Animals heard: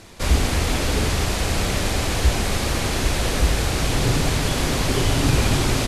Scarlet Tanager